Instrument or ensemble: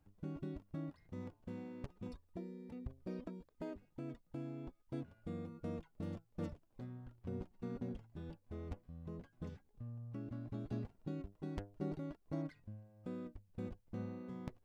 acoustic guitar